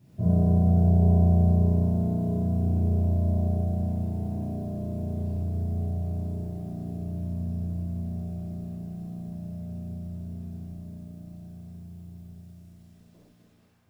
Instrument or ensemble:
grand piano